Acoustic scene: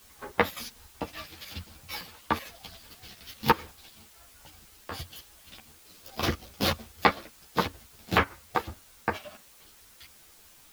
kitchen